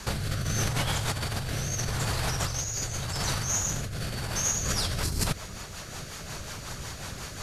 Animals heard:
Buff-throated Saltator